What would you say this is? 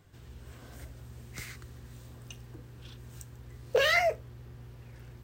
Cat Meowing
My adult cat was really wanting to be in on the recording, and got a little angry that I wouldn't hold him. You also get a brief jingle of his collar bell and loud exhalations of my breathing - I was trying not to laugh at his antics. I was holding my breath very close to the mic.